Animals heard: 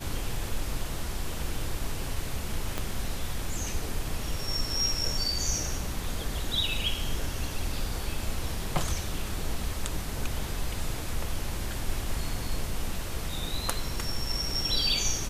Black-throated Green Warbler, Eastern Wood pewee, Red-eyed Vireo